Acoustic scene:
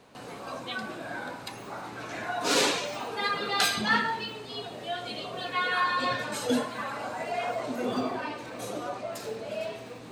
cafe